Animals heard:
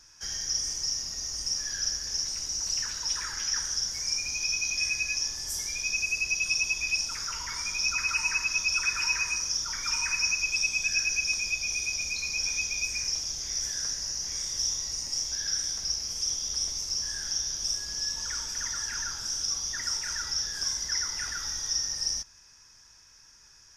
Black-faced Antthrush, Gray Antbird, Little Tinamou, Plain-winged Antshrike, Purple-throated Fruitcrow, Thrush-like Wren